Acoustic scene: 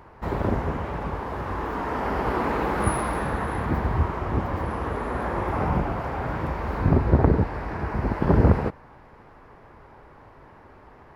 street